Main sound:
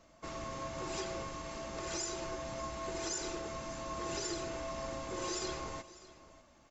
slide rail